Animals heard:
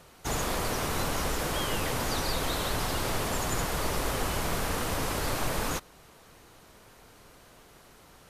Mountain Chickadee, Red-breasted Nuthatch